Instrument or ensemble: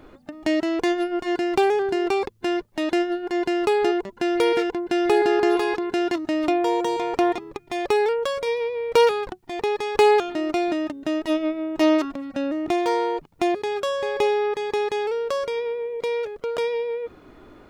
acoustic guitar